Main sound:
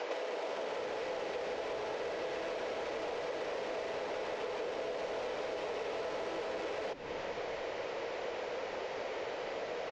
fan